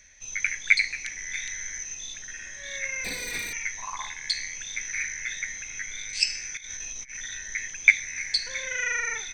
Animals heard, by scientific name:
Dendropsophus minutus, Dendropsophus nanus, Leptodactylus podicipinus, Phyllomedusa sauvagii, Physalaemus albonotatus, Pithecopus azureus